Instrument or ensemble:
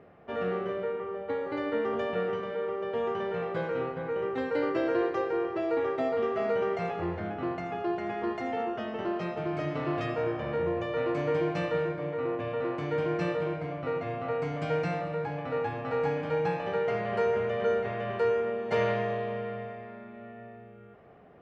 solo piano